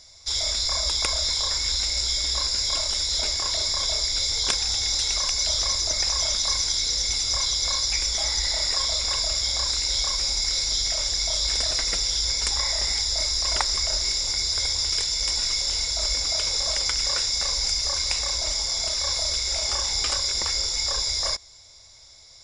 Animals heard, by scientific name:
Boana lundii, Dendropsophus cruzi